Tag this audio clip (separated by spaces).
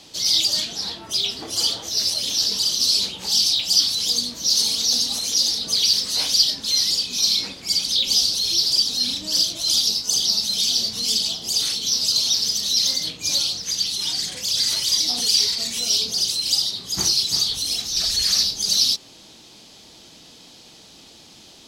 bird chirp field-recording sparrow